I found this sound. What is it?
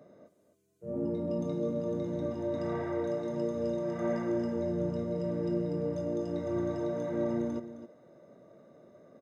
Soundscape Breathless 01
Made with Roland Jupiter 80.
soundscape, synth, atmospheric